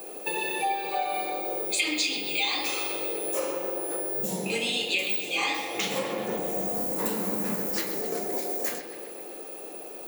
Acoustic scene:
elevator